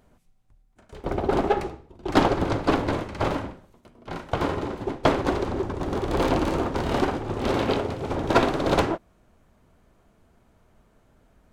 table scrape2
More scraping... you never know. Recorded indoor with a zoom H4 and a sennheizer long gun microphone.
table, scrape